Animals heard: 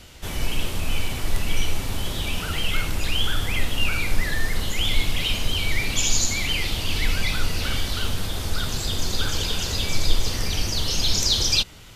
American Crow, American Robin, Black-capped Chickadee, Chestnut-sided Warbler, Ovenbird, Red-eyed Vireo, Rose-breasted Grosbeak